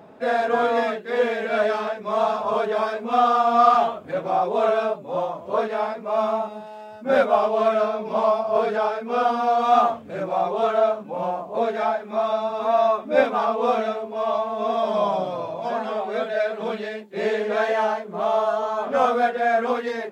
Song number 5 from the "Kayapo Chants". Group of male Kayapó native brazilian indians singing "the warrior chant", in "Las Casas" tribe, in the Brazilian Amazon. Recorded with Sound Devices 788, two Sennheiser MKH416 in "AB" and one Sennheiser MKH60 in center. Mixed in stereo.
amazon, brasil, brazil, caiapo, chant, field-recording, indian, indio, kayapo, male-voices, music, native-indian, rainforest, ritual, tribal, tribe, tribo, voice, warrior